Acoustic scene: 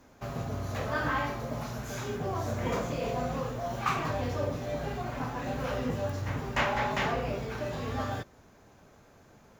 cafe